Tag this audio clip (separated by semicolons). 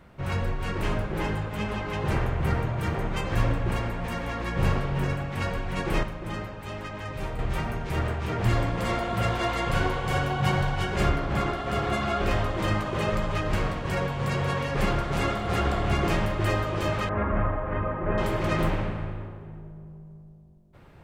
adventure; cinematic; dramatic; epic; film; intro; magic; magician; movie; music; orchestra; orchestral; ost; powerful; soundtrack; strings; trumpet; uplifting